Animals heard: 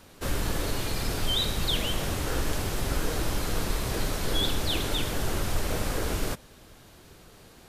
Blue-headed Vireo